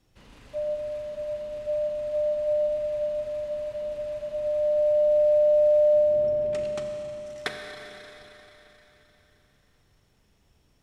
CRUMIERE Robin 2019 2020 CarReversingToPark
This sound was made on Audacity. I wanted to make a sound like if you were parking your car in reverse. First, I generated a 600 Hz sinusoidal wave and thanks to various quick cuts, fade-in and fade-out effects, I recreated the sound of the reverse signal heard from the interior. I also reduced its volume by 9dB.
Then I used a running car engine and repeated it while the alarm is on. To understand that the car is now parked, I added at the end the sound of a key removed from its place. Thanks to the cut function and some "fade-in" and "fade-out" effects, I managed to make the final sound softer to listen.
reverse, car, alarm, reversealarm, parking, parkingalarm